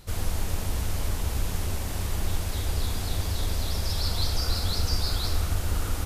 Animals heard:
American Crow, Common Yellowthroat, Ovenbird